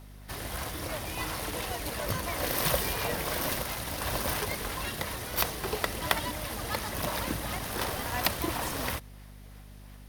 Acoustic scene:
park